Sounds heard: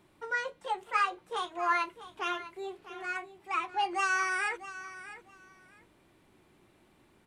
speech, human voice